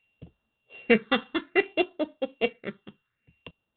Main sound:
laughter